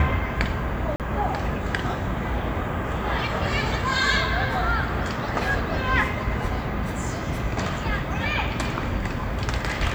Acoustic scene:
park